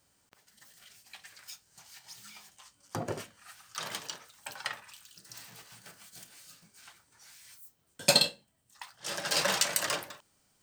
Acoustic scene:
kitchen